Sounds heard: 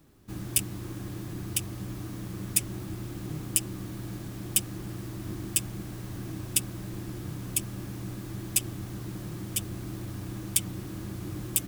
clock, mechanisms